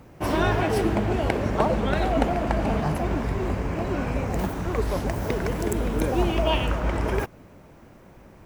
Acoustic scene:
street